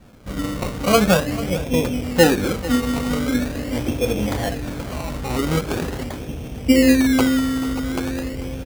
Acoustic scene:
restaurant